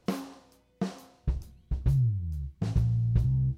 beryllium-loop-drum
live drum and a bass doing a loop-able riff
bass, drum, loop